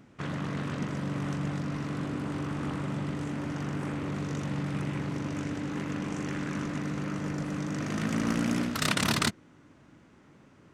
Bf-109 - Daimler-Benz Run-Up
You won't here this sound many other places! This is a Messerschmitt Bf-109E-3 that taxied right next to my location and proceeded to do an engine run-up right next to me. It starts out pretty rough but eventually smooths out.